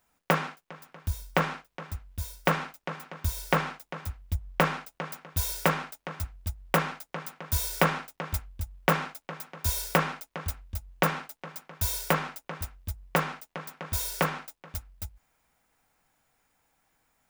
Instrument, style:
drum kit, funk